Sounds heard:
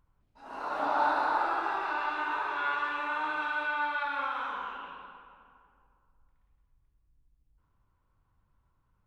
screaming, human voice